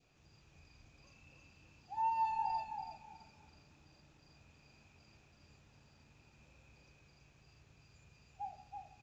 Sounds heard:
bird, wild animals, animal